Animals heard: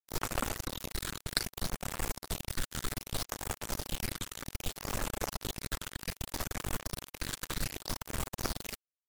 Eastern Wood pewee, Veery